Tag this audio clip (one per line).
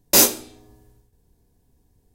avedis
drum
heavy
hihat
kit
metal
zildjian